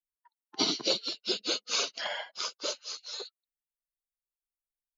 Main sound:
sniff